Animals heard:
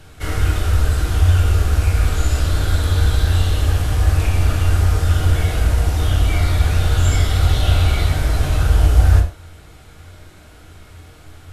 American Crow, Black-capped Chickadee, Northern Cardinal